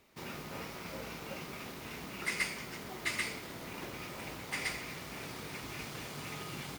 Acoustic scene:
park